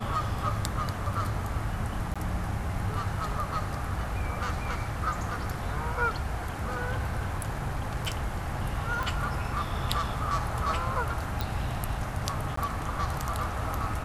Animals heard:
Canada Goose, Common Grackle, Red-winged Blackbird, Tufted Titmouse